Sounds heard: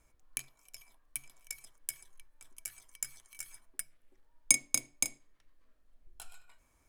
dishes and pots and pans, liquid, domestic sounds and home sounds